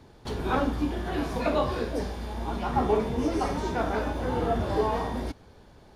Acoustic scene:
cafe